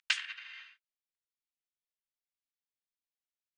Power Motion Kick Drum - Nova Sound
Sound For The Peaceful 16 - Percussion Instruments developed by Nova Sound and Erace The Hate for the Power Two The Peaceful Campaign. Sounds Designed By Nova Sound
We need your support to continue this operation! You can support by:
Hop, Sound, Nova, Drum, Motion, Drums, Hip, Erace, Percussion, Hate, Kick, The, Power